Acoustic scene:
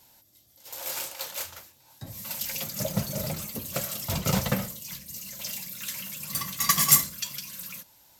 kitchen